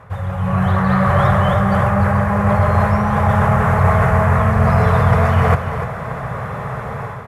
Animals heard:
Purple Finch